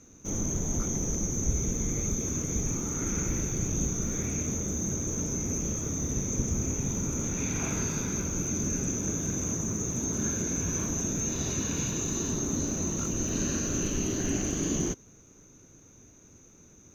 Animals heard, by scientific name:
Gryllodinus kerkennensis